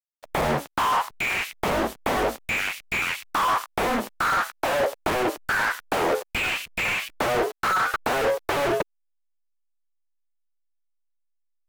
Kick 65 - 128. These 64 kicks are created with the help of the granulizer in FL Studio, automation of several parameters and randomized filter cutoff. The result was processed with the FL Blood distortion. Note that these kicks only comes from ONE sample. The automation does the rest. I uploaded them in bundles to minimize the stress for me to write down a good description.
bassdrum, crazy, distortion, filter, hardcore, hardstyle, mad, raw, resonance, timestretch